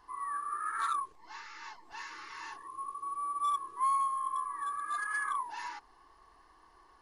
Alien Fox Bark
Elictronically altered fox barks - layered and modualted
SofT Hear the Quality
Alien, alien-fox, fauna, fox, Futuristic, Sound-Effects